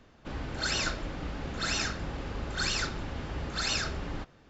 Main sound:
slide rail